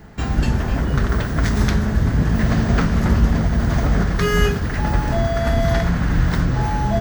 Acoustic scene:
bus